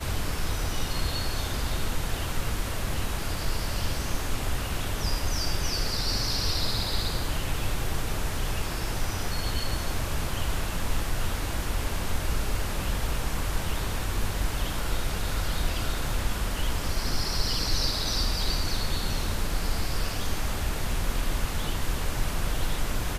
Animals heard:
Black-throated Blue Warbler, Black-throated Green Warbler, Louisiana Waterthrush, Ovenbird, Pine Warbler, Red-eyed Vireo